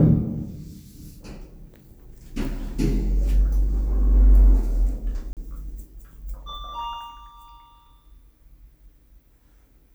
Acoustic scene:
elevator